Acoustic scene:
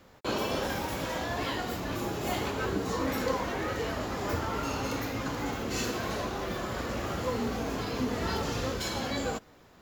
restaurant